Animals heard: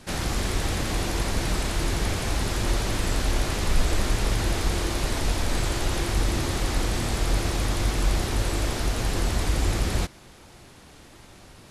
unidentified bird